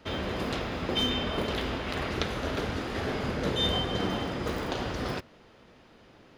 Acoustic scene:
subway station